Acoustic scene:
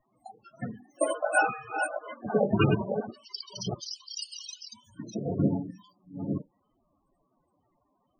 kitchen